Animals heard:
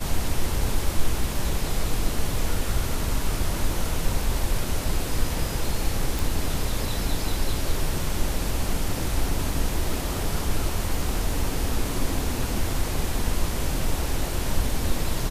Black-throated Green Warbler, Yellow-rumped Warbler